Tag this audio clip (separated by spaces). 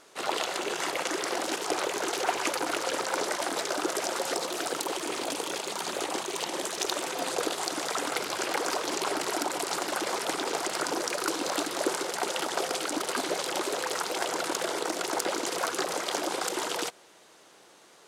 ambiance field-recording fountain park water